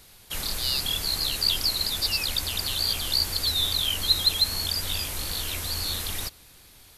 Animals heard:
Eurasian Skylark